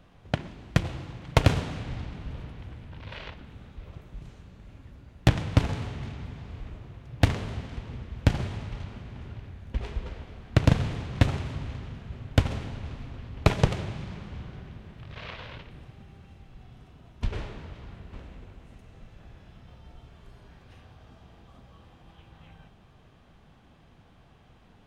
fireworks small pops Montreal, Canada
pops, small, fireworks, Canada, Montreal